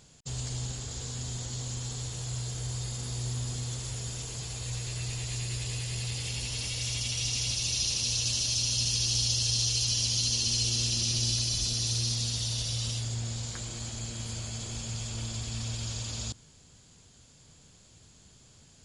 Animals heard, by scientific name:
Neotibicen tibicen